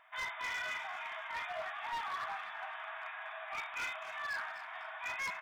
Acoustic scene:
park